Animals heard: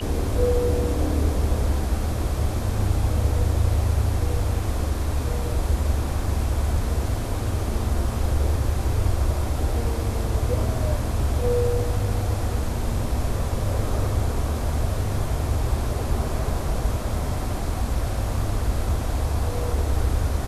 Mourning Dove